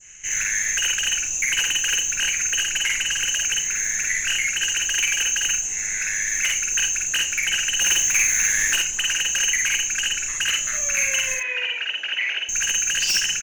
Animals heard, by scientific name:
Dendropsophus minutus, Leptodactylus podicipinus, Physalaemus albonotatus, Pithecopus azureus